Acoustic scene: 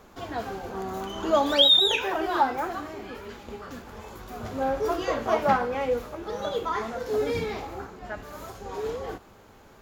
crowded indoor